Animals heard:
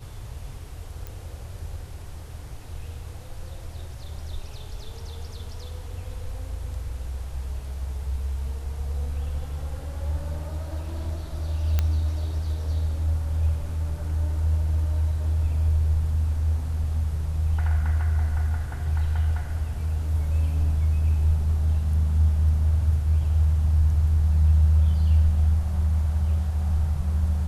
Ovenbird, Red-eyed Vireo, Yellow-bellied Sapsucker